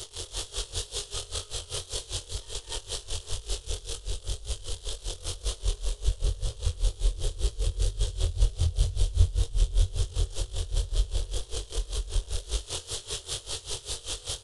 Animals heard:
Canada Goose